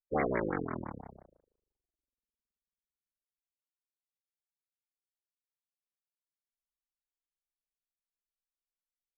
Shutdown small
Granular sounds made with granular synth made in Reaktor and custom recorded samples from falling blocks, switches, motors etc.
granular, noise, synthesis